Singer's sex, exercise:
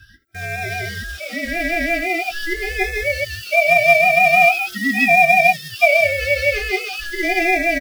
female, scales